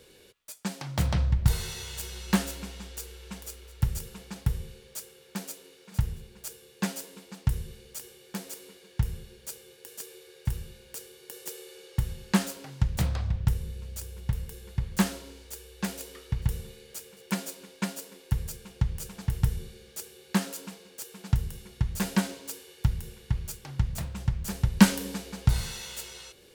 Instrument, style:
drum kit, jazz